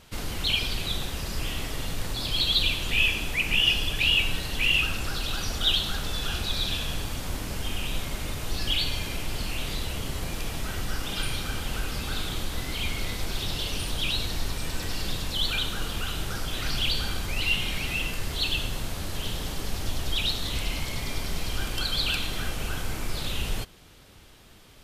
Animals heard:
American Crow, Blue Jay, Chipping Sparrow, Great Crested Flycatcher, Red-eyed Vireo